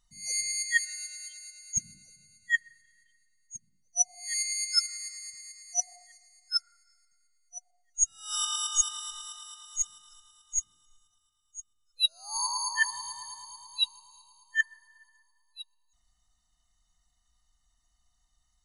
Alien Birds singing in a summer forest of Zeta 2 Reticulum 4 - Home Planet of the Greys with Earth-like atmosphere and nature. Another seamless ambient loop I made back in 2013 with Alien Artifact.
Some inspirational and detailed information on the Zeta Reticuli Home System of the Greys which I found on the net:
alien, alien-artifact, ambience, ambient, atmosphere, birds, forest, loop, sci-fi, seamless, space, synth, vst